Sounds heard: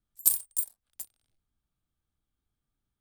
coin (dropping), domestic sounds and home sounds